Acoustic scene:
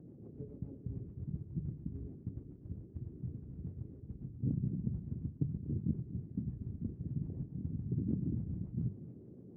park